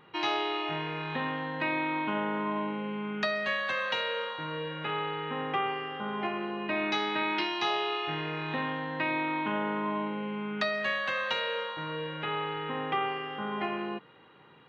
Piano Rnb.
Piano which I played Hope will usable for you
Keys, Piano